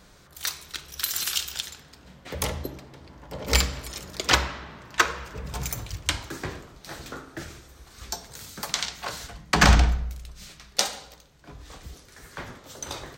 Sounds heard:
door open close, footsteps, keychain, light switch